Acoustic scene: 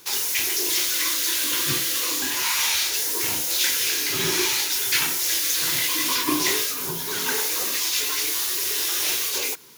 restroom